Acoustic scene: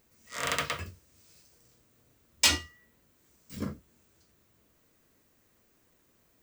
kitchen